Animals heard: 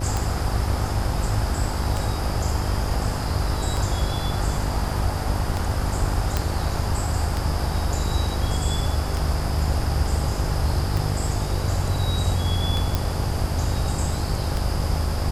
Black-capped Chickadee, unidentified bird